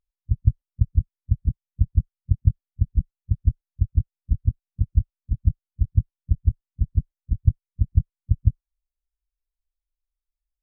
heartbeat-120bpm
A synthesised heartbeat created using MATLAB.
body, heart, heart-beat, heartbeat, human, synthesised